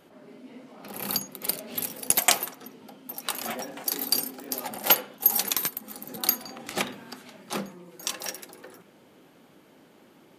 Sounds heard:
keys jangling, domestic sounds and home sounds